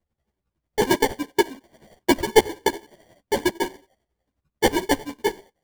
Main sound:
cough